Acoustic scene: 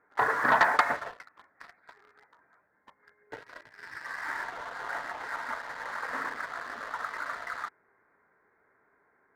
kitchen